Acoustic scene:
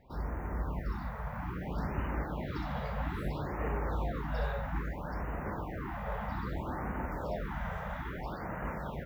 residential area